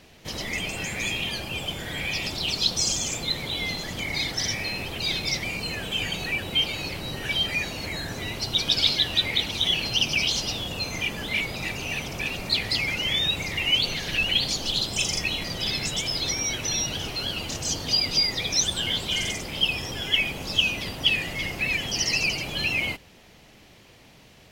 Full-Chorus
Dawn chorus on a windy morning, on Cumberland Campsite in Fort Augustus.
birds, bird-song, dawn-chorus, field-recording